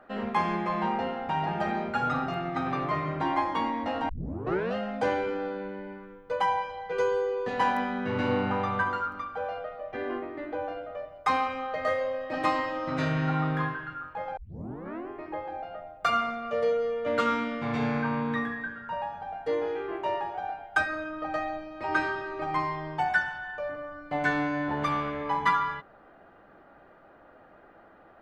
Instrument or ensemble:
solo piano